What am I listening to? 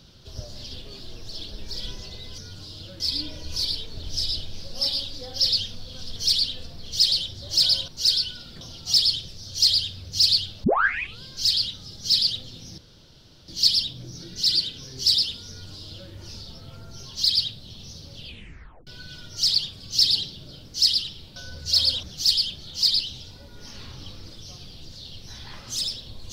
bird ambiance with motorcycle
field recording with lots of birds @ a village in Spain.
4th recording in a group of seven.